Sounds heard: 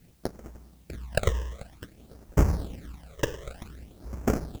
door open close, footsteps, keychain